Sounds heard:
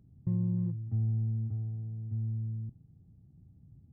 bass guitar, guitar, plucked string instrument, musical instrument, music